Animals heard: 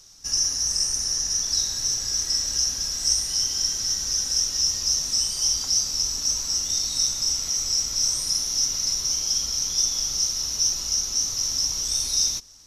Black-faced Antthrush, Gray Antwren, Piratic Flycatcher, Pygmy Antwren, unidentified bird